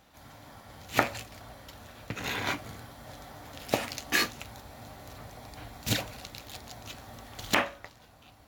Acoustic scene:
kitchen